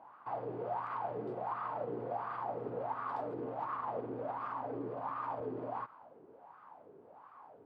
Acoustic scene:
elevator